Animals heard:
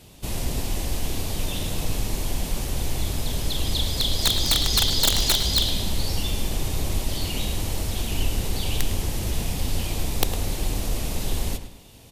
Ovenbird, Red-eyed Vireo